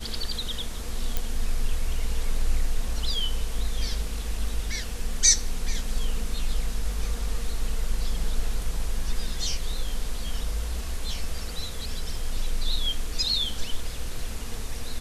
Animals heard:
Hawaii Amakihi